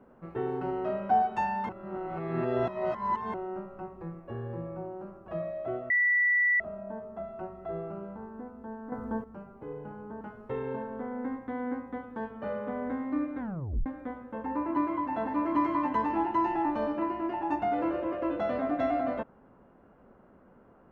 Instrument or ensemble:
solo piano